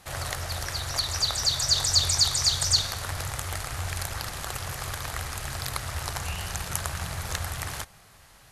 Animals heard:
Ovenbird, Veery